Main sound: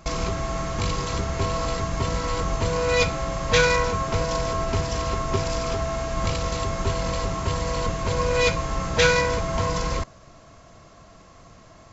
slide rail